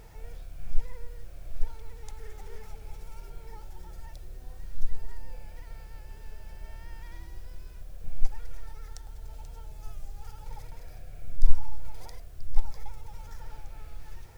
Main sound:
mosquito